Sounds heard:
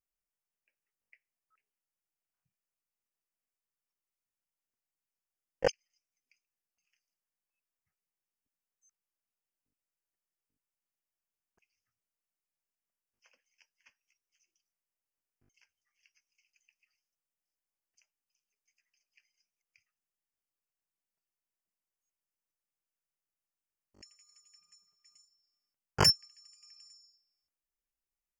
bell ringing, footsteps, keychain